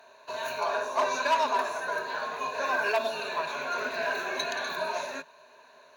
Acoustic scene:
restaurant